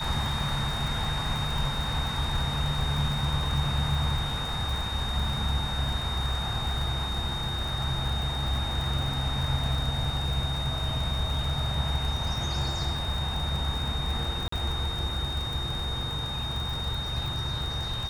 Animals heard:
American Robin, Chestnut-sided Warbler, Ovenbird